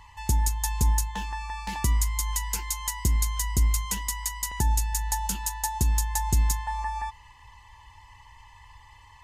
Rap beat loop in which I used some piano samples. Created in LMMS.